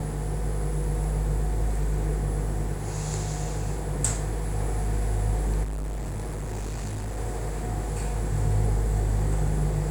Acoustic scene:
elevator